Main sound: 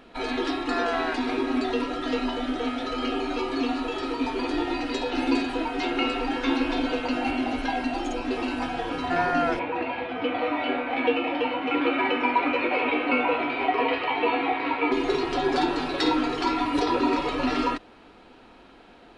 cowbell